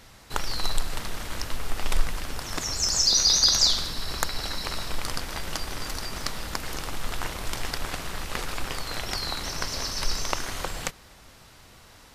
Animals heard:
Black-throated Blue Warbler, Chestnut-sided Warbler, Pine Warbler, Yellow-rumped Warbler